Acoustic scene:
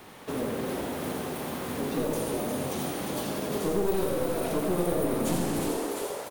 subway station